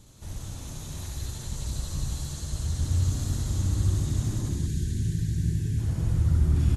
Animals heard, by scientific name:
Neotibicen tibicen